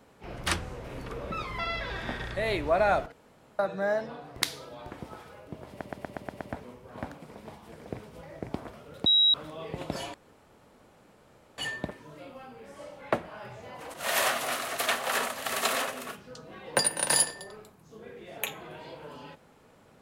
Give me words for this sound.
Friends Meeting-Going To Club
This audio file goes through a friends meeting with some alcoholic drinks. AFter that they take a taxi with destionation, the club.
friends, goodmood